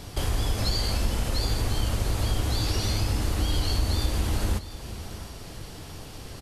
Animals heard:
American Goldfinch